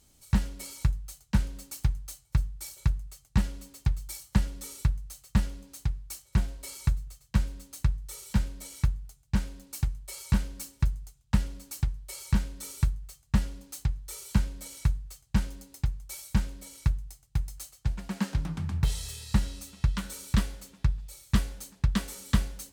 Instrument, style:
drum kit, dance